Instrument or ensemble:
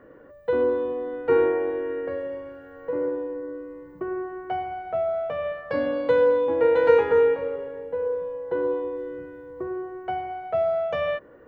solo piano